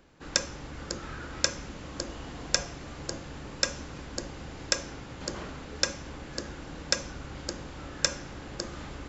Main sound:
valve